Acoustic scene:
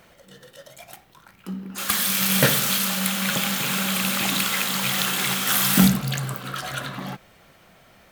restroom